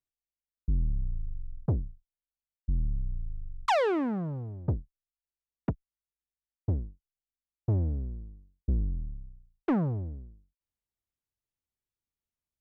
MOOG 32 ANALOG KICK SAMPLE CHAIN x 16
octatrack analog sample chain drum percussion drums